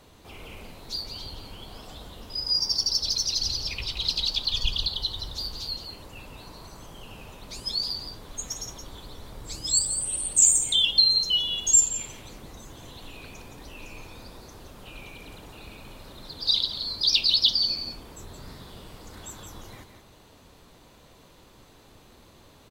Robin, song thrush and chaffinch in background
Various birds singing and calling along a tree lined road using a Zoom H2n on the Black Isle, Highlands, Scotland